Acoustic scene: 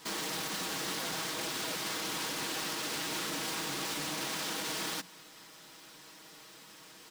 park